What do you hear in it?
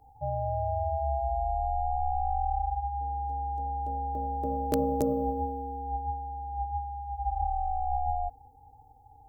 RACCA Guillaume 2019 2020 spacialship
I created a sinusoidal tone track at 440 Hz amplitude 0.8. I reduced the track to 10 seconds.
I put a reverb effect on the first 5 seconds of the track. In the last 5 seconds I put a Wahwah effect and I reduced the amplitude of 10 dB of this part of the track because my sound was saturated. I made a fondue closure on those very last seconds. I created a second sinusoidal gyrize track with parameters of frequency 220 Hz at the beginning to an amplitude of 0.2 then 440 Hz amplitude 0.3 at the end of the track. I made a fondue closure. This second track lasts 3 seconds. I created a risset battery track with the default settings. I found that the noise corresponded well to the transition that I wanted to give between the 3 and wanting to give a "defective machine" effect to my sound, I took my track with the tweeting effect and I duplicated it. I then reverse the direction of this track to paste it at the end of my wahwah effect.